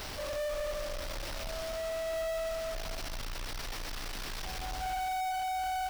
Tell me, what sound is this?
Metal stretch and scrape Two
Metal stretch and scrape
scrape, industrial